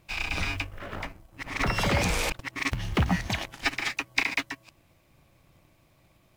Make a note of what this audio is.
SoMaR BioTeK 99
Travel to the depths of Parallel Worlds to bring you these 100 sounds never heard before...
They will hear sounds of the flight of strange birds if they can be called that, of strangely shaped beings that emitted sounds I do not know where, of echoes coming from, who knows one.
The ship that I take with me is the Sirius Quasimodo Works Station, the fuel to be able to move the ship and transport me is BioTek the Audacity travel recording log Enjoy it; =)
PS: I have to give up the pills they produce a weird effect on me jajajajaja
from, Other, Sounds